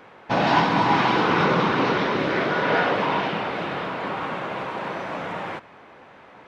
FX - avion